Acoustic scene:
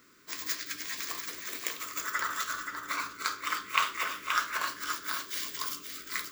restroom